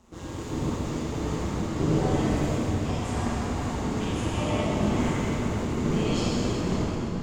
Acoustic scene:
subway